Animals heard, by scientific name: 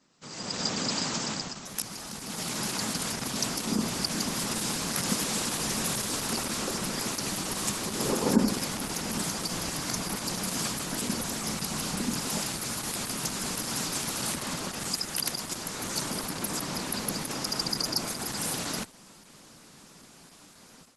Gryllus bimaculatus